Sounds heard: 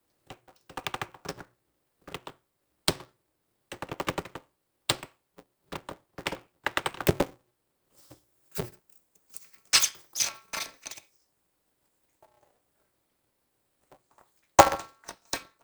keyboard typing